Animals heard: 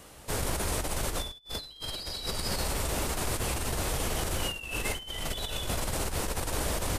Hermit Thrush, Orange-crowned Warbler